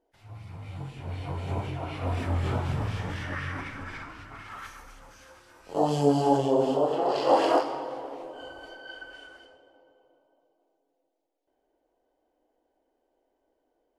Ambient alien sound 05
Simulated ambient alien sound created by processing field recordings in various software.
alien, galaxy, droid, robotic, mechanical, spaceship, android, artificial, machine, ambient, synthetic, cyborg, space, intelligent